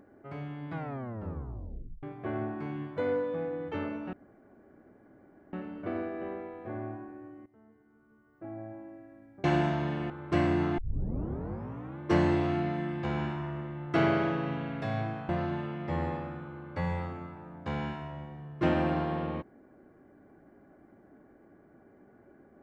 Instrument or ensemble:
solo piano